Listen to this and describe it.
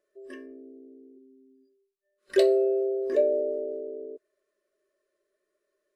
mbira, kalimba, thumb-piano i recorded for a friend. applied noise reduction so some artifacts are audible, but other wise a decent recording. it includes the notes, and some chords and waw waw fx caused by intermittently blocking a hole in the kalimba's resonant body.